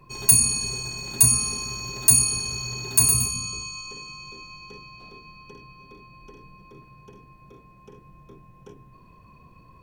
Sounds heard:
clock, mechanisms